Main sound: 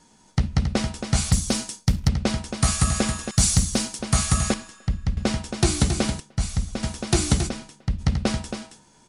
drums